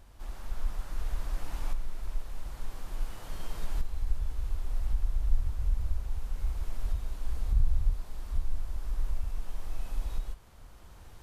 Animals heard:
Hermit Thrush